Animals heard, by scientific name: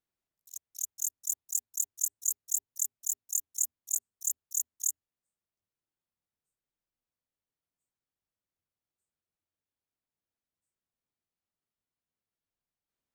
Pholidoptera aptera